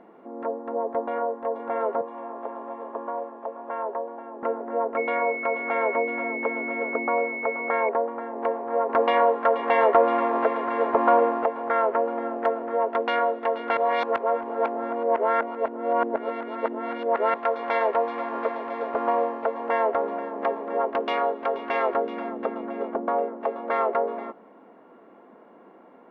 Sequenced antialiased Saws as Chords with Filter Modulation at the complete Sound. Created with Absynth 5 ... I imagined a sleeping Sequence in combination with the Punchbass Sound allready in Music Samples and some wide reverbed Drum Sounds. Created in Music Studio